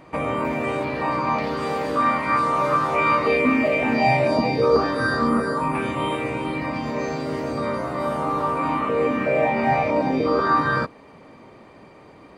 Sequence/ Pad made using Reason 4's Thor with added effects from Ableton Live
ambient, dreamy, pad